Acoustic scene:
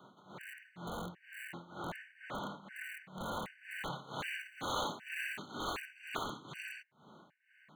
residential area